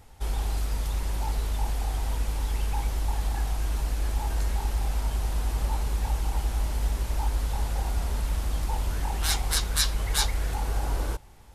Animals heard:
Northern Puffback